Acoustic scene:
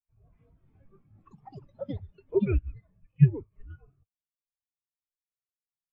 restaurant